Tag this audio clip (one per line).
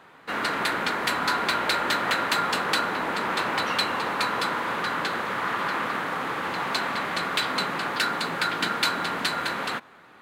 ambience
flagpole